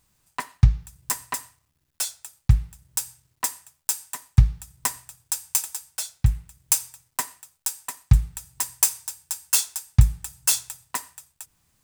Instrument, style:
drum kit, reggae